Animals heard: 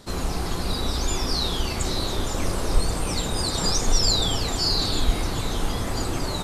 Rufous-collared Sparrow